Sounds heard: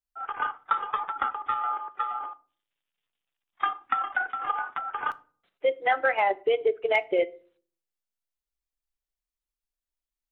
telephone, alarm